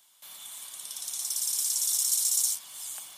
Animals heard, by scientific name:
Chorthippus biguttulus